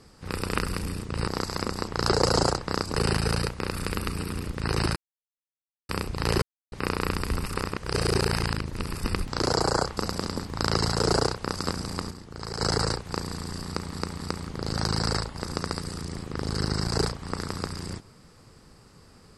cat.loud.purring
Cat purring loud until she falls asleep. Recorded with Olympus DS40
kitteh, purr, kitty, purring, loud, cat